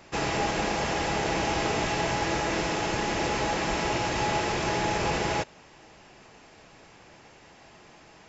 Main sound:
fan